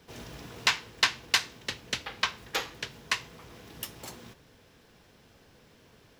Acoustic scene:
kitchen